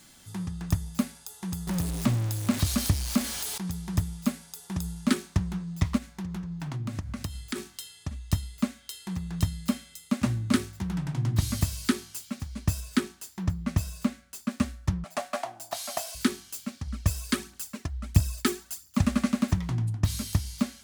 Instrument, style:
drum kit, jazz